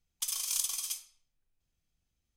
wooden noiser 2
very popular vibra slap, H4 stereo rec